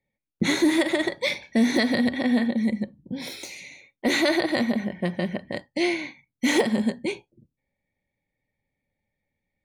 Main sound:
laughter